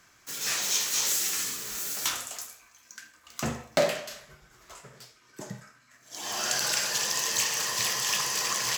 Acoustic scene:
restroom